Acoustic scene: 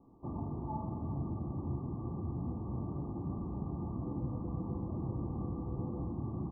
subway